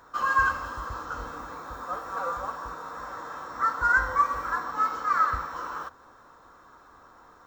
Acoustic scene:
park